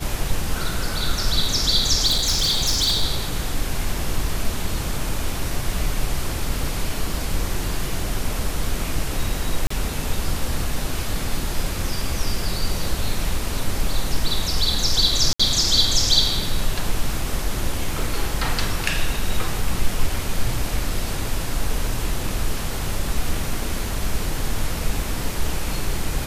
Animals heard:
American Crow, Black-throated Green Warbler, Louisiana Waterthrush, Ovenbird